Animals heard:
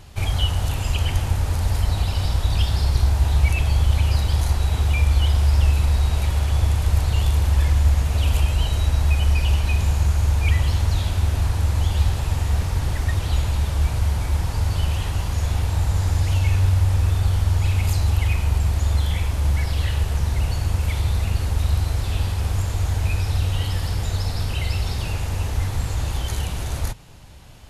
Common Yellowthroat, Gray Catbird, Red-eyed Vireo